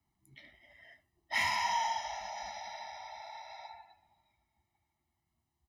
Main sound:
sigh